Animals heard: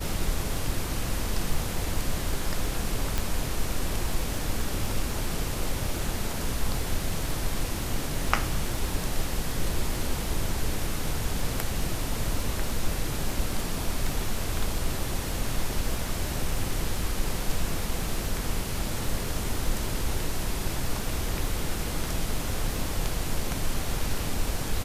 Yellow-rumped Warbler